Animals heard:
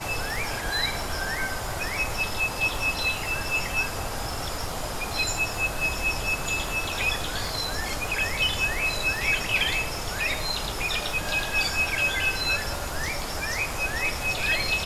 Sulphur-breasted Bushshrike